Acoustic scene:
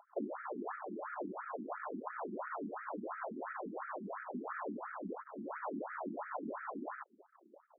car